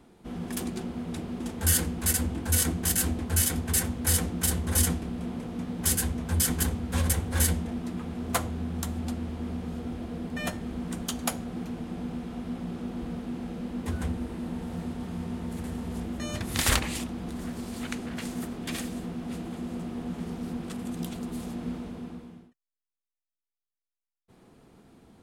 ATM (automated teller machine) // Pankkiautomaatti
Paying a bill with barcode using ATM. Beeping, printing receipt.
Lasku maksetaan viivakoodilla pankkiautomaatilla, piipityksiä, kuitin tulostus, laitteen loksahduksia, lähiääni.
Date/aika: 1995
Place/paikka: Vihti
automated-teller-machine, field-recording, finnish-broadcasting-company, kuitin-tulostus, pankkiautomaatti, piipitys, printing-receipt